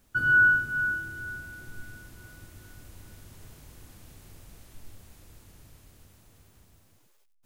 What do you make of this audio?
upright choiseul piano multisample recorded using zoom H4n
choiseul, multisample, piano, upright